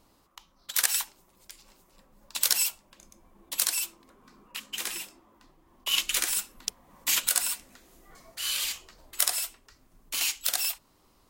Camera Flashing
The clicking and flashing sound of a camera. Recorded with a Sony IC recorder.
Camera, Camera-sound, Click, Flash